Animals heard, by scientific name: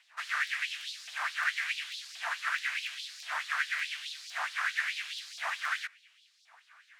Cyrtaspis scutata